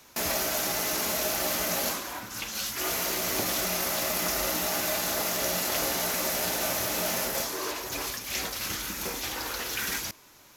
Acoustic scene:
kitchen